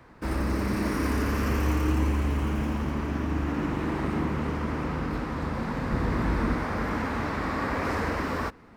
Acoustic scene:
street